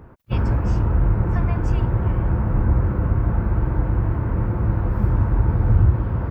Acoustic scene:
car